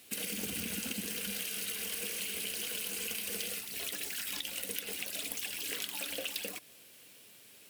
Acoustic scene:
kitchen